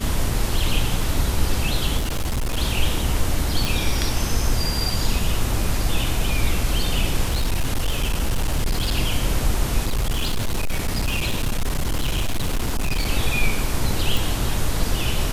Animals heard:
Black-throated Green Warbler, Red-eyed Vireo, Tufted Titmouse